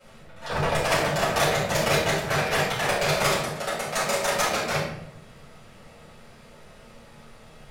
I'm shaking something that sounds plastic? Recorded with Edirol R-1 & Sennheiser ME66.